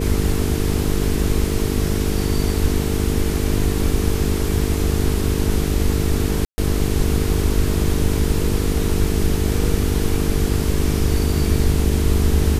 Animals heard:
Black-throated Green Warbler